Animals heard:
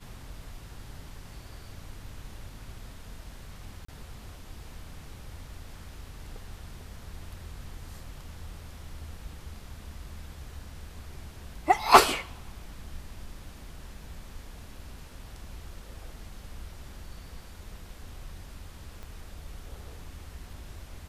Black-throated Green Warbler